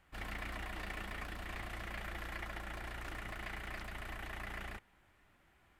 an old diesel Car starts, slow approach an stop
Recorded by Sennheiser MKH416 on Zoom F8